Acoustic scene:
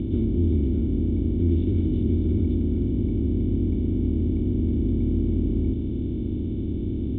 car